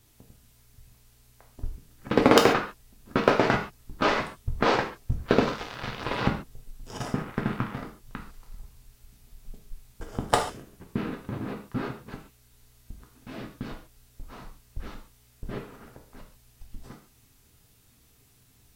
touching a paper
ambient, perception